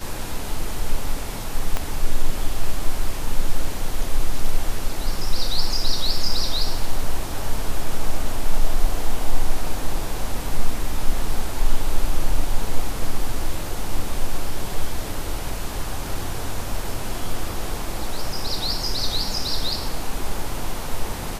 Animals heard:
Common Yellowthroat